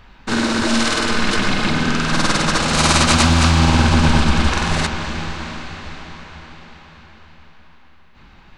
Processed Babbling Brook 3
Originally a recording of a brook in Vermont (see my Forest Ambience sound pack), time stretched and pitch shifted in BIAS Peak and processed with Sean Costello's Valhalla Room reverb.
brook, stream, processed, time-expansion, field-recording, abstract-sound